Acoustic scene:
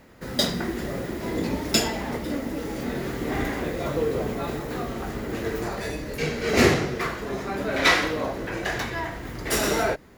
restaurant